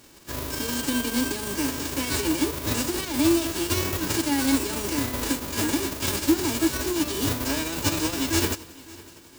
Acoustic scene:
car